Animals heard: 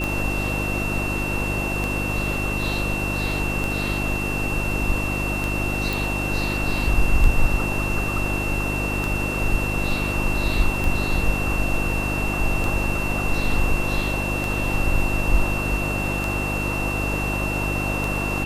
Steller's Jay